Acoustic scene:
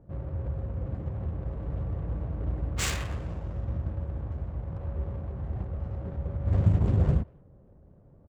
bus